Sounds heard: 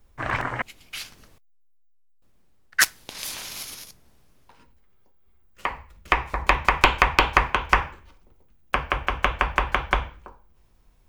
domestic sounds and home sounds